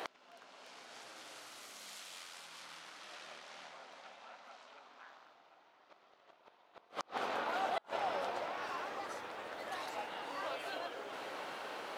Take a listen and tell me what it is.
Fly past recorded at Santa Pod using a Sony PCM-D50.